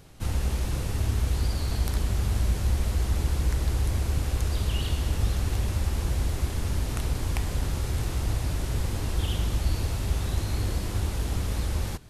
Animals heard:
Eastern Wood-Pewee, Red-eyed Vireo